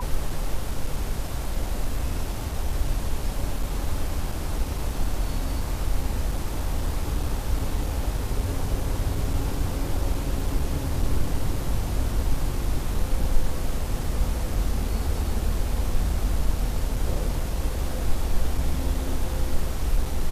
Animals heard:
Black-throated Green Warbler